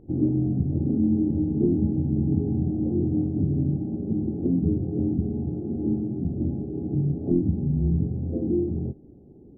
cloudcycle-cloudmammut.02
space, drone, divine, ambient, evolving